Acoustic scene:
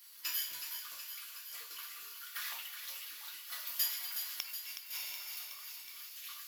kitchen